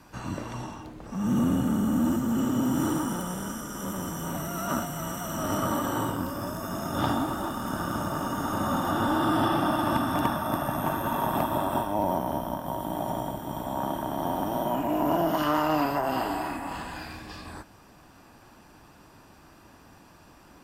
Sketch #1 Raw Audio
A collection of sounds I recorded and subsequently mixed together in a composition. Here they are in their raw, unprocessed form. They include:
--Continuous clicking from turning a removable screwdriver head
--Whispered breathing and grunting (recorded at a very high volume for intensity and boomy room tone)
--A metal trash can clanging
--A warbling falsetto climbing in pitch
--Faint taps
--A plastic pill bottle being shook and twisted
breathing, buzz, can, click, clink, falsetto, growl, metal, MTC500-M002-s13, plastic, ratchet, room, screw, trash, voice, wheezing